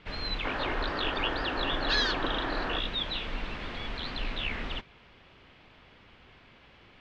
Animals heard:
Eurasian Skylark, Hawaii Amakihi